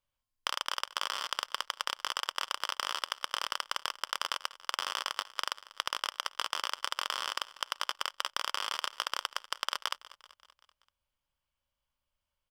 Geiger Counter Hotspot (Uneven)
Sweeping over a unevenly irradiated area with several smaller hotspots.
This is a recording of an EBERLINE E-120 Geiger counter, which makes the "classic" Geiger click sound. Recorded with a RØDE NT-1 at about 4 CM (1.6") from the speaker.
Click here to check out the full Geiger sound pack.
FULL GEIGER
DIAL
MIC TO SPEAKER
click, clicks, counter, geiger, geiger-counter, hotspot, radiation, sweeping